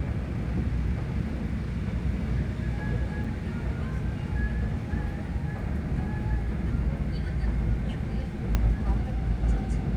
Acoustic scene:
subway